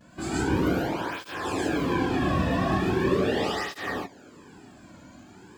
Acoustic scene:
subway